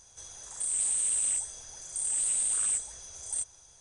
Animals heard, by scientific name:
Leptodactylus notoaktites, Phyllomedusa distincta